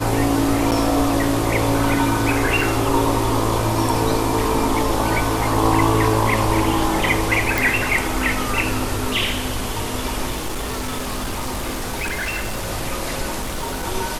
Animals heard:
Yellow-whiskered Greenbul